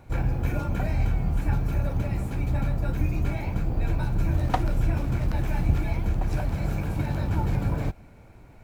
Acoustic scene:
car